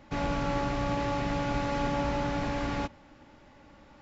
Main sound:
fan